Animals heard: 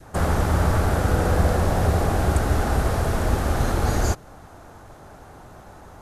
American Robin